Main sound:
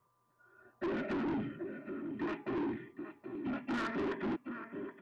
throat clearing